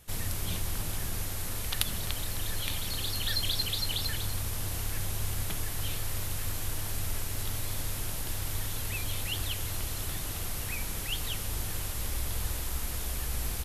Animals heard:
Hawaii Amakihi, Hawaii Elepaio